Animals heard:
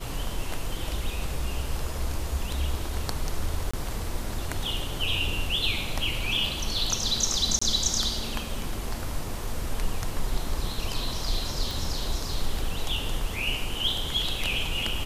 Ovenbird, Red-eyed Vireo, Scarlet Tanager